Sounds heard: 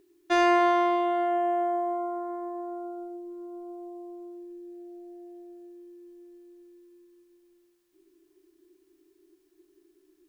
keyboard (musical), musical instrument, music